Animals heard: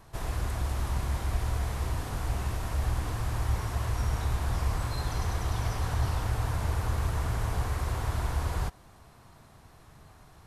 Song Sparrow